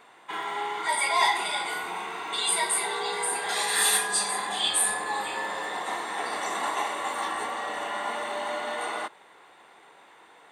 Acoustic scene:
subway